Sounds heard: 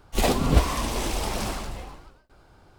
splash and splatter, liquid